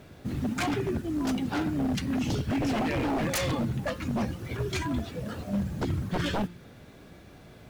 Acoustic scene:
residential area